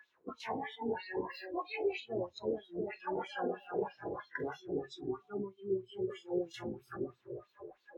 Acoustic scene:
restaurant